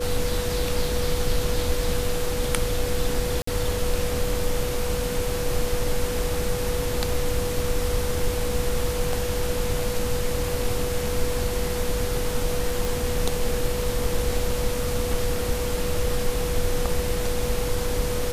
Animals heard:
Ovenbird